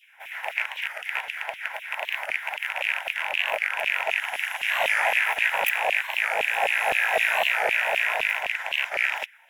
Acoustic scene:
residential area